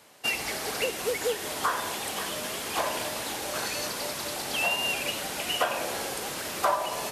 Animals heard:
Blue-naped Mousebird